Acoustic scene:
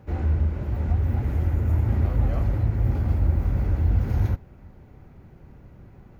subway